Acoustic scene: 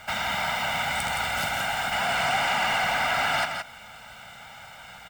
street